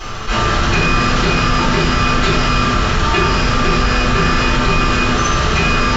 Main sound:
slide rail